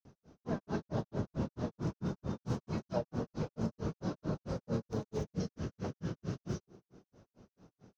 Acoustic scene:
subway